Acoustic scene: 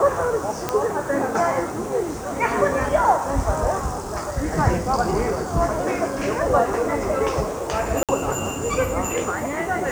park